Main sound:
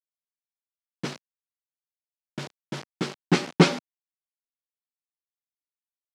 drums